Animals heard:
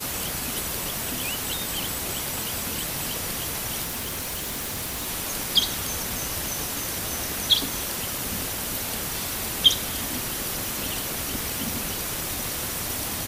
Red-backed Scrub-Robin